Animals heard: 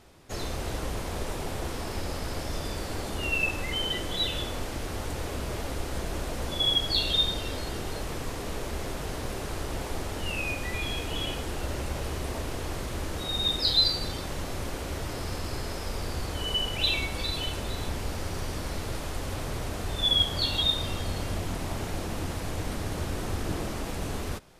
Hermit Thrush, Orange-crowned Warbler